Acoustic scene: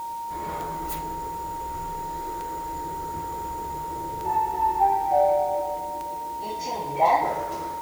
elevator